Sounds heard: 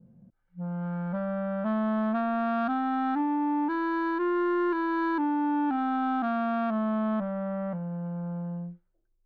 wind instrument and woodwind instrument, musical instrument, music